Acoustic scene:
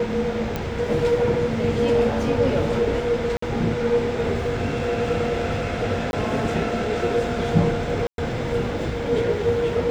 subway